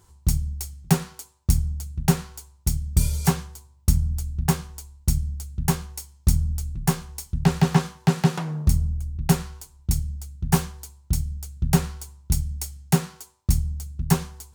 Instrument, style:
drum kit, rock